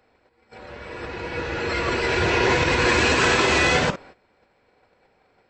reverse fx 11
just some reverse